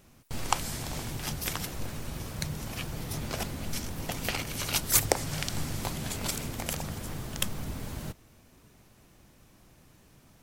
paving 05d summershoes onoff
Putting trekking boots on/off on pavement. Recorded with a ZOOM H2 in a basement of a house: a wooden container filled with earth onto which three larger paving slabs were placed. Normalized with Audacity.
step, footstep, steps